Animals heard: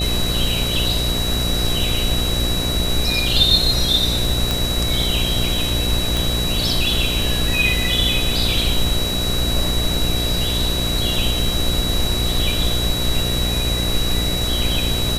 Hermit Thrush, Red-eyed Vireo